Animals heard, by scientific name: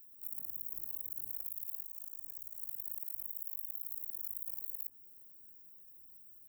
Polysarcus denticauda